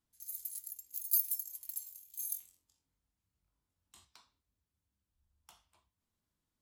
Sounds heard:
keychain, light switch